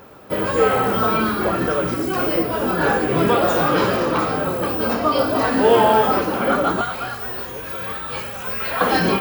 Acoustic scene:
crowded indoor